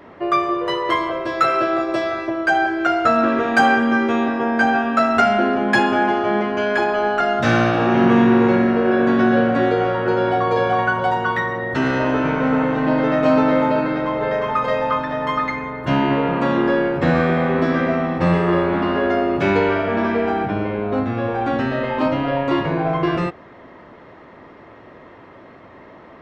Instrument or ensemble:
solo piano